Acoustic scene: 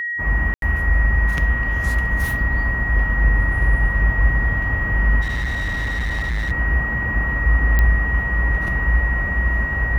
residential area